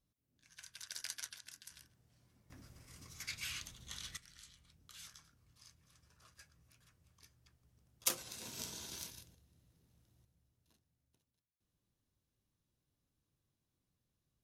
Fosfor prende
fuego, rastrillar